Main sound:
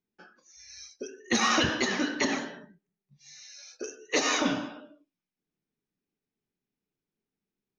cough